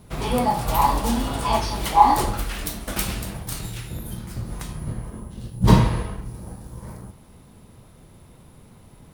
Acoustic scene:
elevator